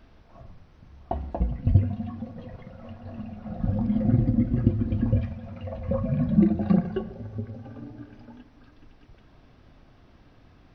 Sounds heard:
sink (filling or washing), domestic sounds and home sounds